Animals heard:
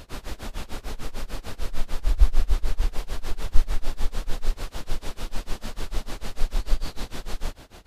Eastern Wood pewee